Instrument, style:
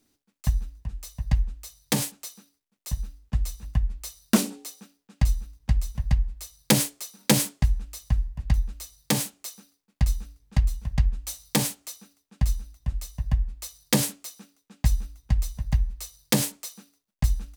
drum kit, hiphop